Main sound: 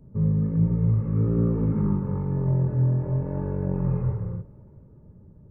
crying